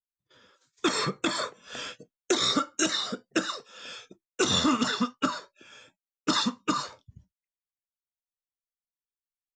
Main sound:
cough